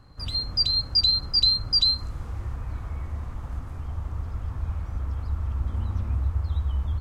Short clip of a Great Tit with the citysounds in the background.
Sony PCM-M10 inside microphones.
field-recording, tit, tits, town